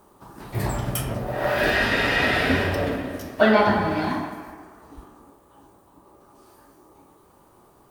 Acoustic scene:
elevator